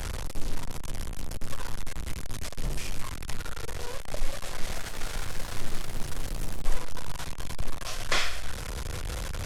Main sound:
mosquito